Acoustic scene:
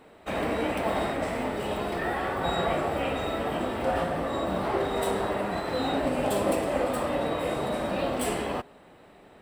subway station